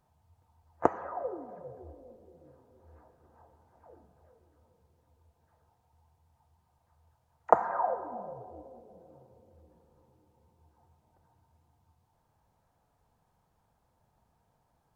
WNIU Radio 04
Contact mic recording of radio tower support cables (former DeKalb, Illinois, USA station WNIU). Characteristic "ray gun" sound when wire is struck.
radio, Schertler, Illinois, tower, sony-pcm-d50, DeKalb, sample, DYN-E-SET, since-demolished, stays, contact, cable, WNIU, wikiGong, contact-microphone, field-recording, NIU